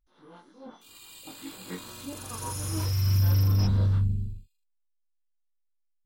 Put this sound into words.
radio shudders20x
grm-tools, radio, shudder, sound-effect